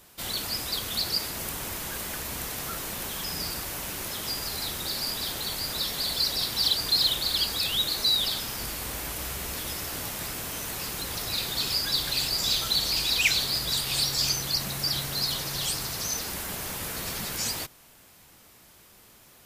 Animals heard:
African Black-headed Oriole, Red-faced Crombec